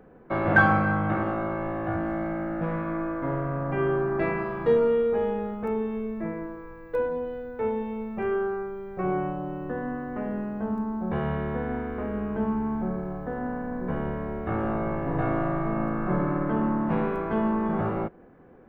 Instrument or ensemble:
solo piano